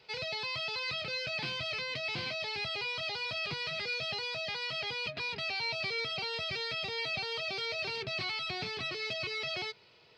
A recording of a typical metal 'hammer-on' guitar riff with distortion.
the
guitar technique hammer-on is done literally by "hammering" down the
string with a left hand finger, often performed in conjunction with a
note first plucked by the right hand on the same string.
I'm still working on mastering this technique.